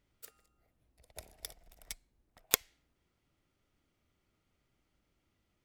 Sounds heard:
camera, mechanisms